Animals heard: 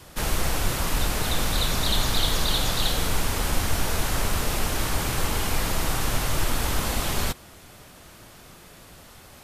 Ovenbird